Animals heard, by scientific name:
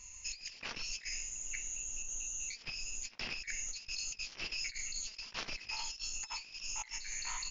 Dendropsophus minutus, Dendropsophus nanus, Pithecopus azureus, Scinax fuscovarius